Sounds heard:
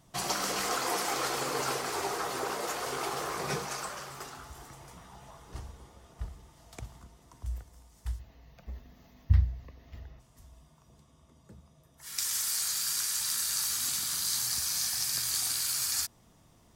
footsteps, running water, toilet flushing